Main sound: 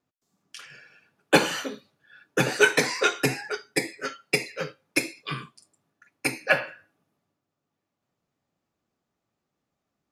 cough